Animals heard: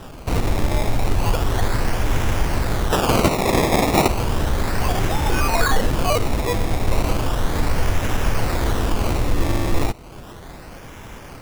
Black-throated Green Warbler, Eastern Wood pewee, Hermit Thrush, Red-eyed Vireo